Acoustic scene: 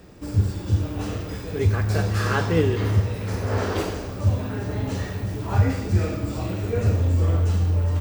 cafe